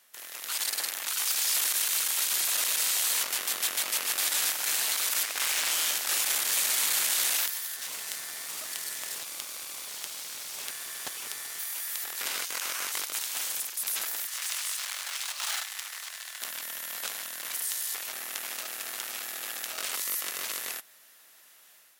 Might have to flick through to find some interesting bits. Can't remember what happened at 2:40 mins but it gives a weird sound so I left it. Recorded with a telephone pickup coil to get that electromagnetic sound.